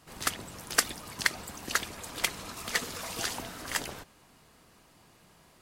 Footsteps, Puddles, B
Raw audio of footsteps splashing in small puddles and some mud. This is a combination of several raw recordings edited together. Apologies for the periodic wind interference.
An example of how you might credit is by putting this in the description/credits:
puddle, footsteps, splash, water, puddles, steps, foot, splosh, step, footstep, splish